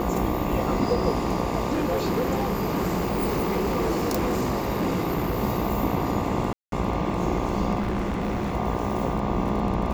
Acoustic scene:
subway